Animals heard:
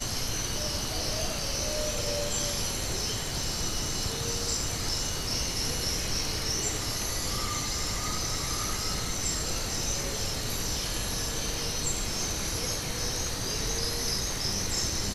Amazonian Motmot, Cinnamon-throated Woodcreeper, Undulated Tinamou